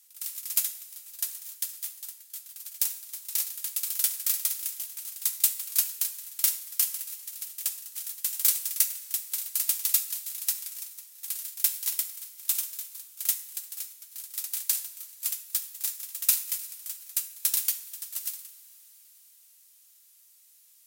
This sample is part of the "Space Drone 3" sample pack. 1minute of pure ambient space drone. Short small noisy bursts. Quite minimal.
space, ambient, drone, reaktor, soundscape